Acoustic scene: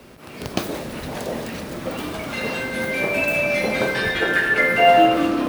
subway station